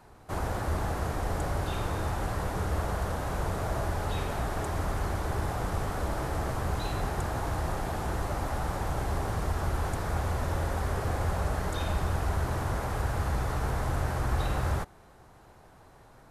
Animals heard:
American Robin